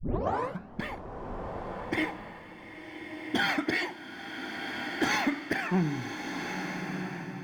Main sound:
cough